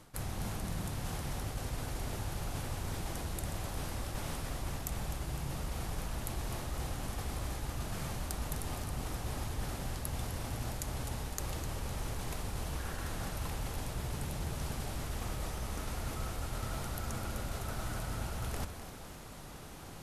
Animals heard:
Canada Goose, Red-bellied Woodpecker